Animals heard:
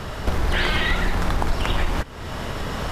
Red-eyed Vireo, Unknown Mammal